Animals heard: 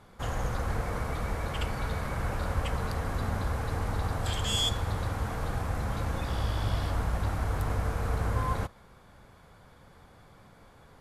Canada Goose, Common Grackle, Downy Woodpecker, Red-winged Blackbird, White-breasted Nuthatch